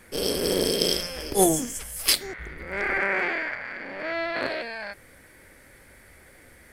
Hercules Heracles Squirrel Fictional Sound
herkules, grunt, push, effort, struggle, moaning, moan, groan, teeth, grunting